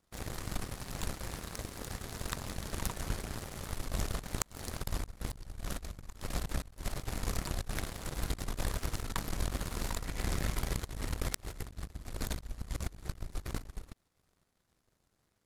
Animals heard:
Mallard